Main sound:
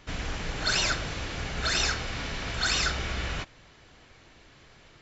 slide rail